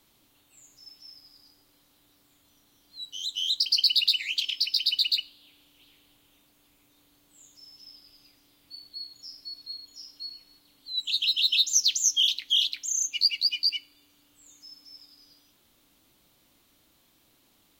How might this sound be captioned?
Leppälinnun laulua, metsä. Taustalla kauempana muita lintuja. (Phoenicurus phoenicurus).
Paikka/Place: Suomi / Finland / Vihti
Aika/Date: 18.05.2000